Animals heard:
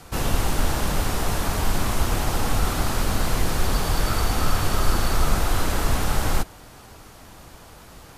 Dark-eyed Junco